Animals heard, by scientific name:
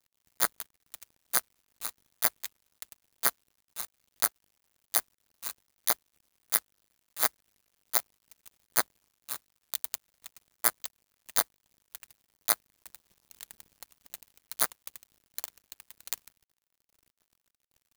Phaneroptera falcata